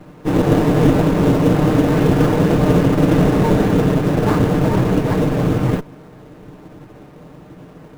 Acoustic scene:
subway